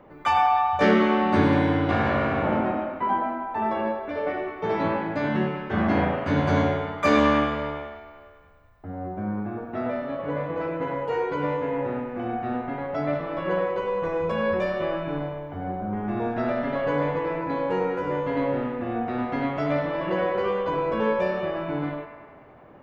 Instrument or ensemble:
solo piano